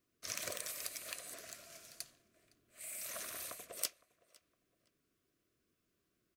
Measuring tape - pulling out and retracting.